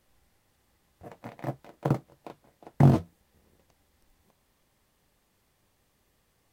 romper esplotar arrancar